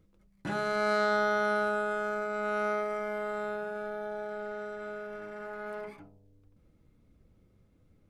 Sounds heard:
bowed string instrument, musical instrument, music